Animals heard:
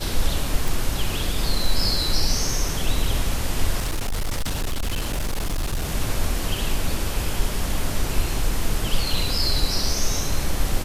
Black-throated Blue Warbler, Ovenbird